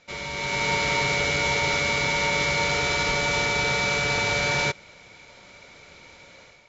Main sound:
pump